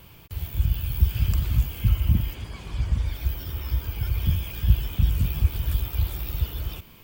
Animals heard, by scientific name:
Roeseliana roeselii